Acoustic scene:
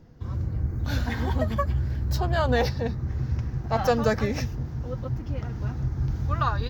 car